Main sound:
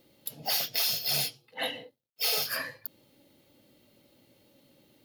sniff